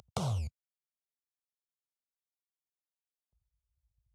8-bit damage sound
A video game sound effect made with Famitracker that could be used when something takes damage
hit, old, retro, hurt, game